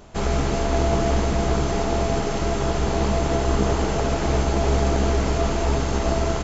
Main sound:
fan